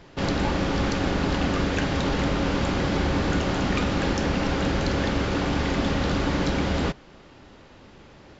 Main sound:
pump